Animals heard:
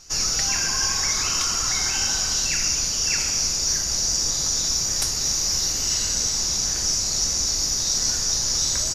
Buff-breasted Wren, Mealy Parrot, Plumbeous Pigeon